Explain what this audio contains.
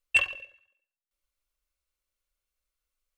STAB 020 mastered 16 bit
An electronic percussive stab. A sound like coming from some 23rd
century robot bird. Created with Metaphysical Function from Native
Instruments. Further edited using Cubase SX and mastered using Wavelab.
electronic, industrial, percussion, short, stab